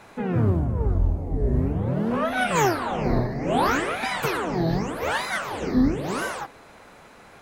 Oscillating Malfunction
Oscillating female voice, made in Fruityloops.